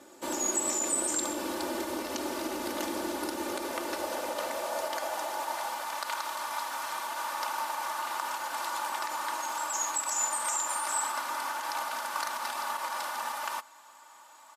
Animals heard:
Blackburnian Warbler